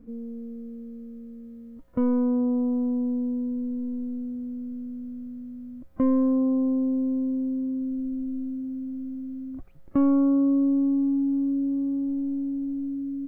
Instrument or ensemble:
electric guitar